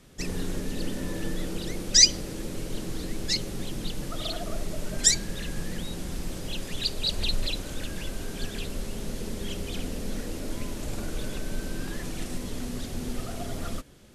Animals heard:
Hawaii Amakihi, House Finch